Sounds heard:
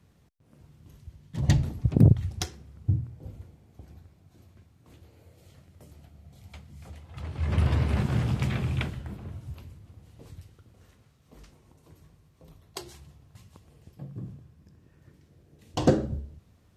door open close, footsteps, light switch, wardrobe drawer open close